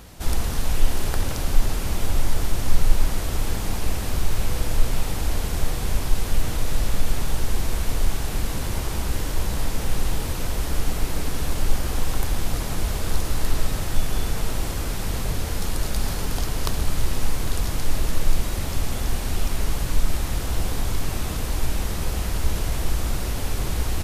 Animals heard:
Black-capped Chickadee